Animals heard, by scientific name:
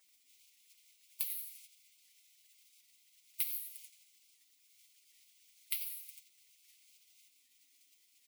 Isophya rhodopensis